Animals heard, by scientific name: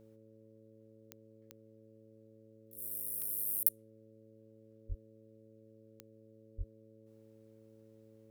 Acrometopa servillea